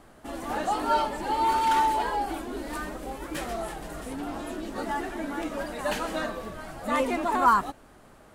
S032 Voices in Bazaar Mono
General hum of people going about their business in a bazaar